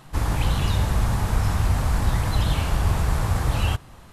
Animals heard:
Red-eyed Vireo